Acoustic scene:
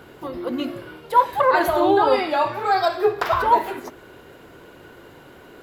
crowded indoor